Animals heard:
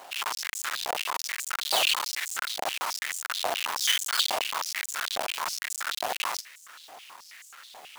Blue-headed Vireo